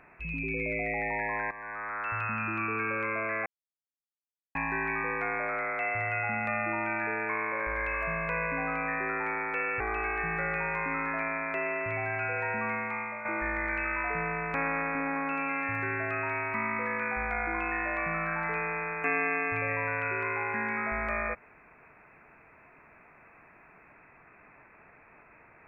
Whitney Music Box, variation 14.
First stereo variation. Two lines are used which are used to control panning.
Music generated using my own syd synthesis software.